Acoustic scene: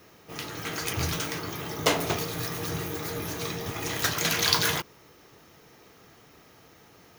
restroom